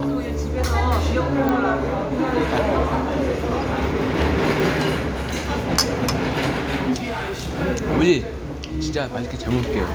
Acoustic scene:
restaurant